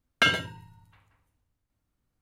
Plastic sewage tube hit 15
Plastic sewage tube hit
tube, Plastic, sewage, hit